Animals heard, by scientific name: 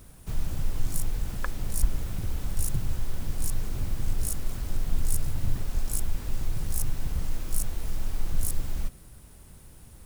Euchorthippus elegantulus